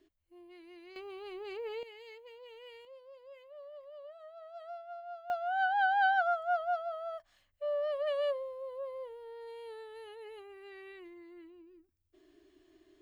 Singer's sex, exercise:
female, scales